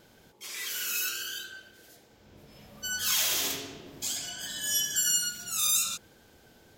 Light Metal Door Closing and Locking
A high-quality recording of an old metal bathroom stall. Could easily be slowed down and or pitch adjusted for use as an old jail cell door, metal door, eerie sound, etc.
old-jail-cell, rusty-metal-door, field-recording, Metal-door, ambience, metal-bathroom-stall